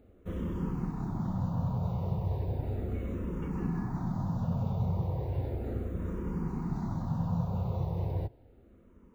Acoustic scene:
bus